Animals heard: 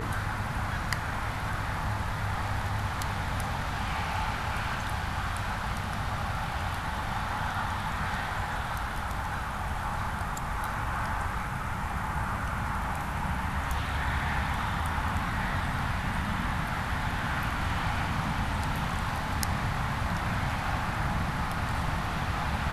American Crow